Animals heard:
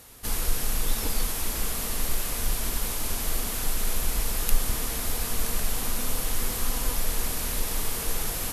Hawaii Amakihi